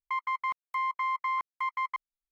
Morse SOS
Morse Code SOS distress beacon.